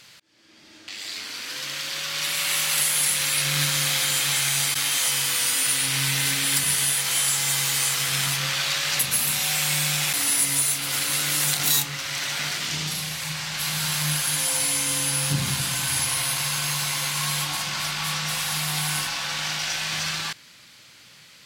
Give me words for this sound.
Grinder Hand type Small large tank
Electric hand grinding process. Working on large steel tank
Industrial, Metalworking, Factory, field-recording